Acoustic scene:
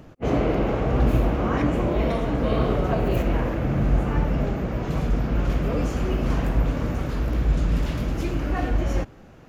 subway station